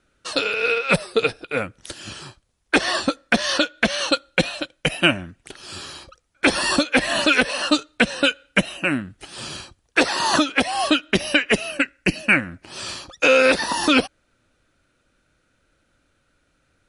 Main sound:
cough